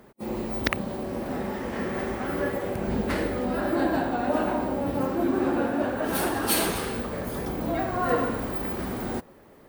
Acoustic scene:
cafe